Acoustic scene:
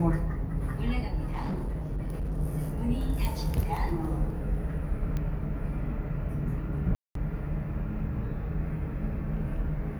elevator